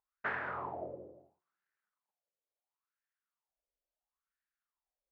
Dark Timpani 5
A dark Timpani with a lot of low-end No.5. Have fun!